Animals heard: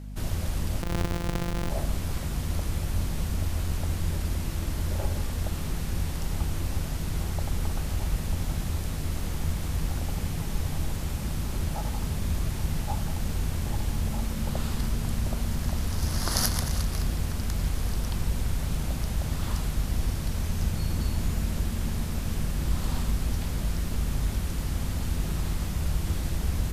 Black-throated Green Warbler